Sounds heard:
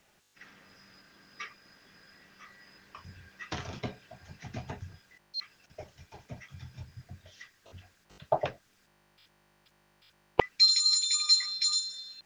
bell ringing, keyboard typing